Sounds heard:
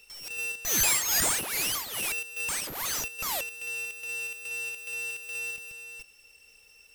squeak